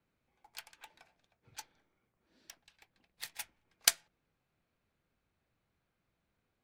Winchester Rifle Load Ammunition
Loading ammunition into a 22 cal Winchester rifle